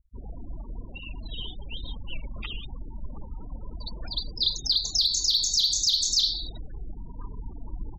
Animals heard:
Black-throated Blue Warbler, Ovenbird, Prairie Warbler, Scarlet Tanager